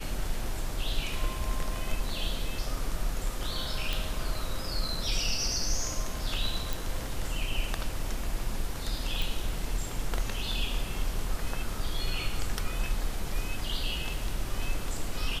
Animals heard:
Black-throated Blue Warbler, Red-breasted Nuthatch, Red-eyed Vireo